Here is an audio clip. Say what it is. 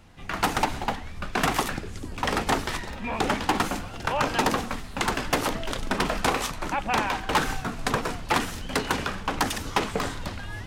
I recorded this at the Bellingen Agricultural Show, in Bellingen, New South Wales, Australia in 1999. It is the Snow Glyde Memorial Sprint Woodchop. Most woodchopping races are handicaps; so the slowest axeman starts first and so on. Often it takes three minutes before the fastest axeman begins.
The beauty of this recording is that the axeman start together and gradually fall out of time. Also the harsh Australian country accents that are heard. The expulsion of air through the nostrils by the axemen. The sounds of the poultry in the background, the Poultry Pavilion being next to the woodchopping arena.
This was recorded using aa Tascam Pro DAT with AKG CK 98 shotgun microphone with P12-48 pre-amp, also known as AKG SE300B.
australia, field-recording, wood-chopping-competition